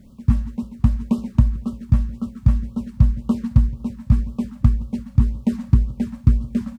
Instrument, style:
drum kit, rock